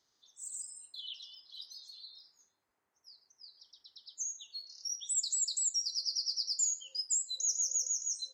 Dawn Lockdown 01
Dawn chorus from the back yard. Usually noisy, but the roads were quiet due to the lockdown May 2020. Manchester, UK.
ambience, field-recording, birds, nature, Dawn